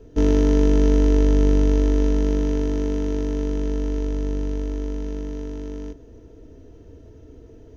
PPG 014 Sustained Organwave G#1
This sample is part of the "PPG
MULTISAMPLE 014 Sustained Organwave" sample pack. The sound is similar
to an organ sound, but at the start there is a strange attack
phenomenon which makes the whole sound weird. In the sample pack there
are 16 samples evenly spread across 5 octaves (C1 till C6). The note in
the sample name (C, E or G#) does not indicate the pitch of the sound
but the key on my keyboard. The sound was created on the Waldorf PPG VSTi. After that normalising and fades where applied within Cubase SX & Wavelab.